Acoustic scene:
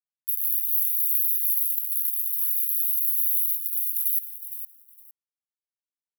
restroom